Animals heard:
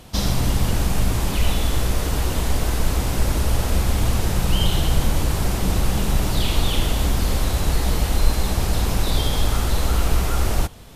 Blue-headed Vireo, Ovenbird